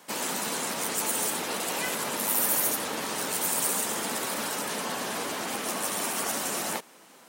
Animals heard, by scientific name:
Chorthippus mollis